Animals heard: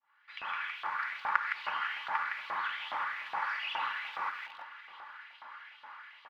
Red-eyed Vireo